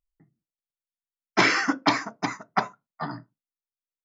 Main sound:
cough